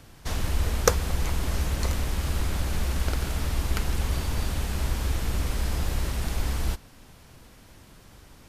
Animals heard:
Black-throated Green Warbler